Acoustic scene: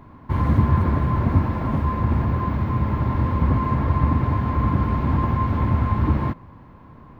car